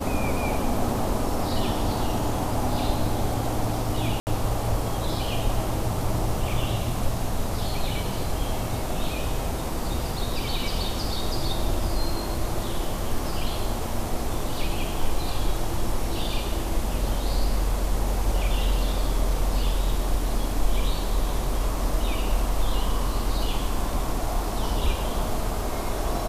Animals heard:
Black-throated Green Warbler, Broad-winged Hawk, Great Crested Flycatcher, Ovenbird, Red-eyed Vireo